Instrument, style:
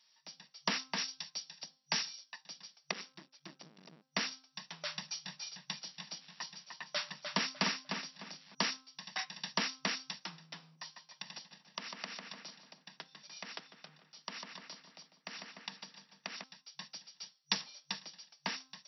drum kit, latin